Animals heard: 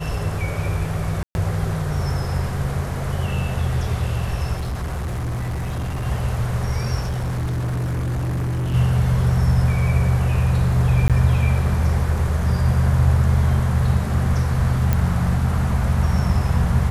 Baltimore Oriole, Red-winged Blackbird, Yellow Warbler